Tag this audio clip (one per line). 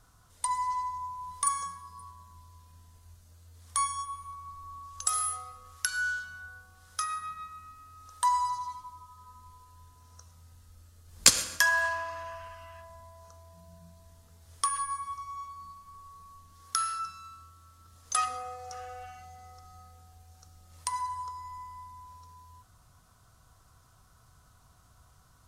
Music-box
Scary
Suspense
Loop
Creepy
Sound
Horror